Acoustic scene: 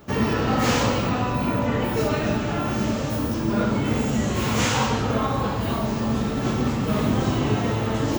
crowded indoor